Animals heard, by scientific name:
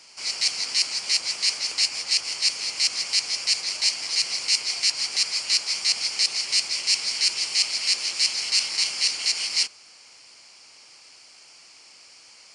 Cicada orni